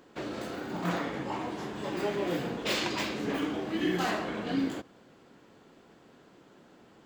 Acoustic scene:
restaurant